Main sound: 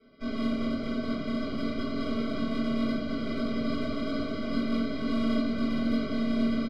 fan